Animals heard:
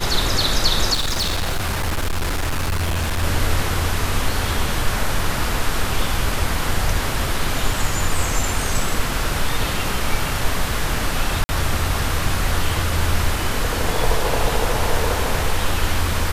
Blackburnian Warbler, Ovenbird, Pileated Woodpecker, Red-eyed Vireo